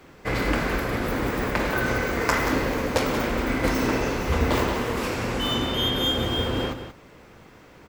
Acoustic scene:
subway station